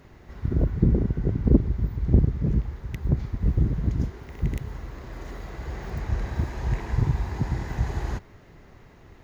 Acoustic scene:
residential area